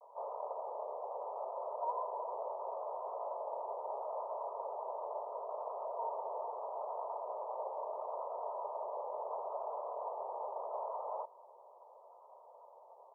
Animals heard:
Eastern Wood pewee, Ovenbird, Red-eyed Vireo